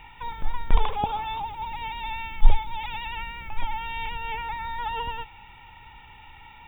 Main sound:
mosquito